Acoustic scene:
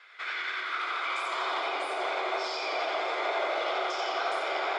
subway